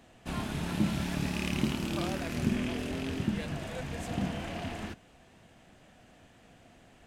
Marcha estudiantil 14 julio - 11 desde lejos las sirenas
Múltiples sirenas
marchan desde lejos.
Comienza el tráfico de autos y micros
autos, bus, calle, cars, chile, crowd, educacion, exterior, gente, lejos, marcha, micros, nacional, paro, people, protest, protesta, santiago, sirenas, street, strike